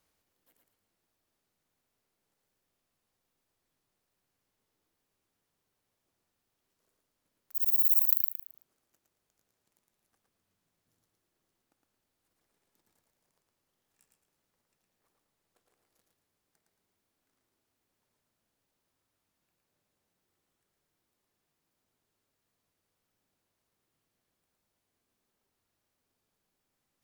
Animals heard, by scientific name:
Platycleis iberica